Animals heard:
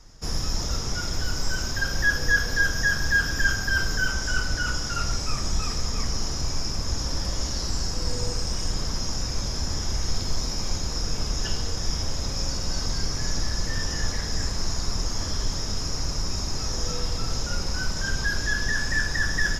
Buff-throated Woodcreeper